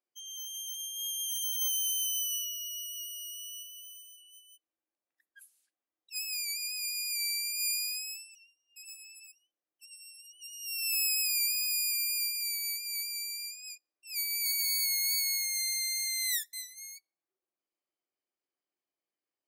sh Squeaky Balloon Air Out Multiple
The sound of air being released from a balloon, slowly, making the characteristic comical squeaking sound. Several takes. Schoeps CMC641 microphone, Sound Devices 442 mixer, Edirol R4-Pro hard disk recorder.